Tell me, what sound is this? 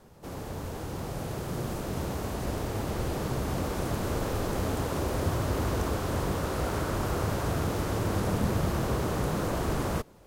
Wind blowing through the jagged terrain of Desolation Wilderness, a coyote is heard calling in the distance. Desolation Wilderness, Sierra Nevada mountains, California, USA
animal, bark, California, call, canine, Canis, coyote, desolation, field-recording, forest, granite, hike, hiking, howl, latrans, mountain, mountains, natural, nature, Nevada, range, Sierra, Tahoe, trek, trekking, wild, wilderness, wildlife, wind, yip